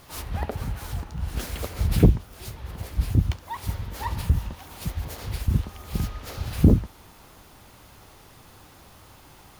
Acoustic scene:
residential area